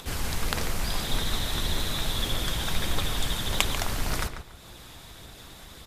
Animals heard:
Hairy Woodpecker